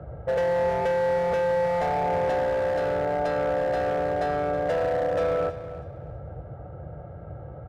TIG New Wave 125 MGuitar A
From a song in an upcoming release for Noise Collector's net label. I put them together in FL. Hope these are helpful, especialy the drum solo and breaks!
track, lead, new-wave, guitar, loop, 125bpm, acoustic, realistic